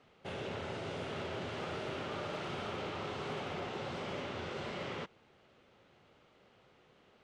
Sound created by applying GVerb and Delay in Audacity. Might be useful for spacey noises or a ufo passing by.
FYI: solar wind isn't actually wind at all. It's radiation
cosmic, delay, gverb, pass, pass-by, passing, Solar, space, sun, swoosh, wierd